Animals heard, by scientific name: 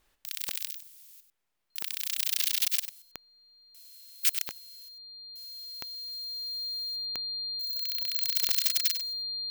Odontura glabricauda